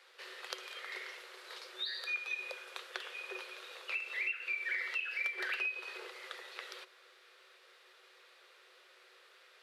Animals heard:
Iiwi, Red-billed Leiothrix